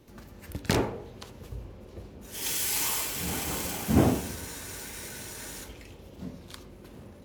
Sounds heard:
footsteps, running water, wardrobe drawer open close